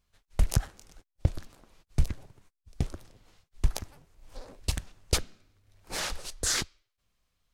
footsteps concrete
Slowly walking on a concrete floor wearing leather shoes.
EM172 (on shoes)-> Battery Box-> PCM M10.
male, slow, Foley, slowly, footsteps, walking, concrete, walk, footstep